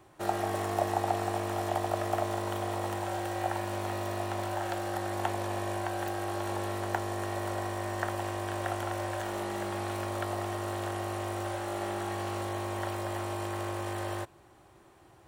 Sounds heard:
coffee machine